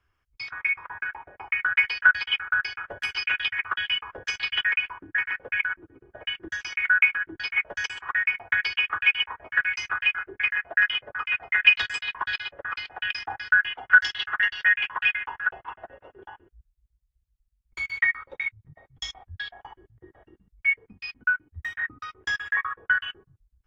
Just pressing random notes on a piano run through a filter gate. Could be used for some sort of alien sound effect or something.